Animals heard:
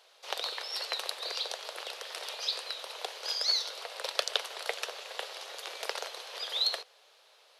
Hawaii Amakihi, Iiwi